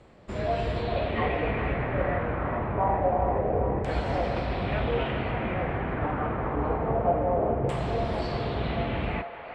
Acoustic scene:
subway station